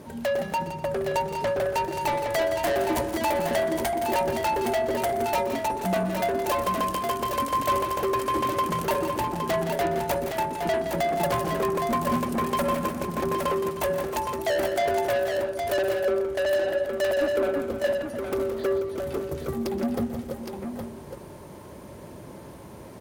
Barton Springs Marimba
Kids playing a marimba in a playground at Barton Springs, Austin, Texas
Recorded 2015-01-24 17-06-43
austin, barton-springs, marimba, playground, texas